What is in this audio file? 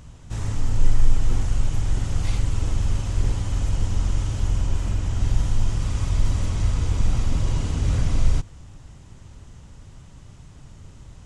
recorded on a Sydney train, heading to central station. Ambient sound of train stopping, announcement made inside and outside of train, and then the sound of train leaving station.